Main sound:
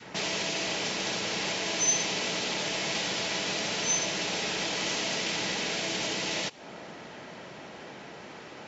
fan